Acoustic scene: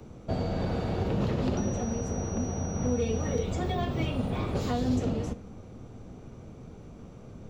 bus